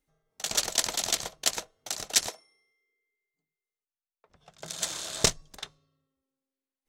A full range of sounds produced by an old German Mercedes typewriter.
mercedes, click, ding, type, vintage, mechanical, keyboard, typewriter, clunk, typing